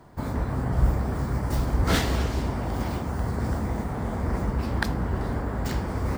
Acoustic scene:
residential area